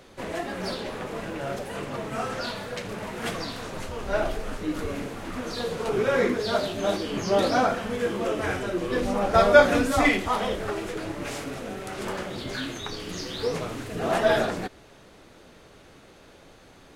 market ext covered meat butchers voices arabic birds Casablanca, Morocco MS
arabic, market